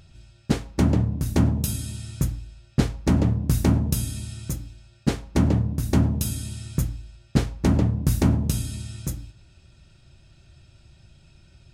Drum-loop-2-Tanya v
drum-loop, drums, loop